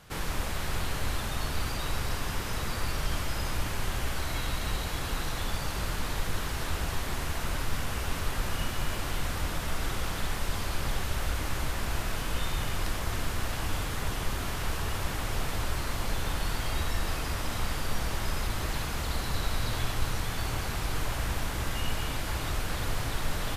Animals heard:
Ovenbird, Winter Wren, Wood Thrush